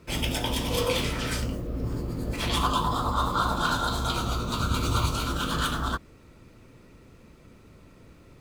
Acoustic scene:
restroom